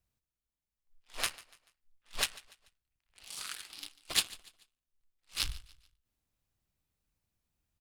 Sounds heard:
rattle